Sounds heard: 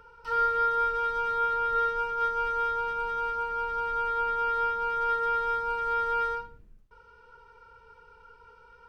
wind instrument and woodwind instrument, musical instrument, music